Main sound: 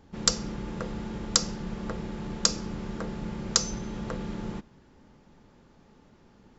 valve